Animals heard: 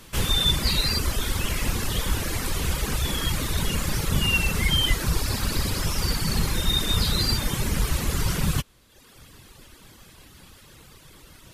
Hermit Thrush, Orange-crowned Warbler